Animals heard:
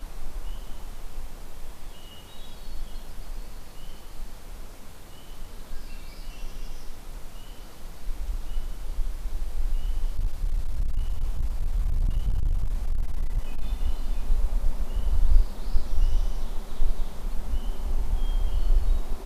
Hermit Thrush, Northern Parula, Ovenbird, Yellow-rumped Warbler